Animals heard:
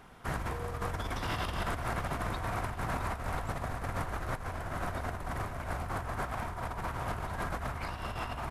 Mourning Dove, Red-winged Blackbird